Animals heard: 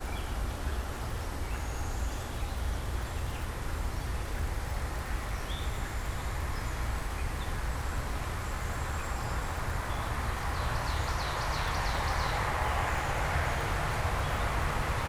Ovenbird